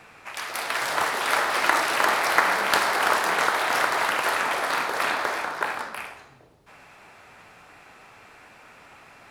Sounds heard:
applause, human group actions